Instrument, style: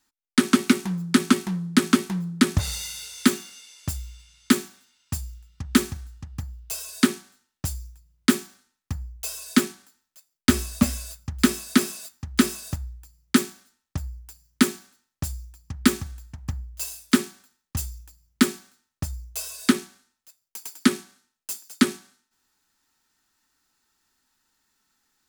drum kit, funk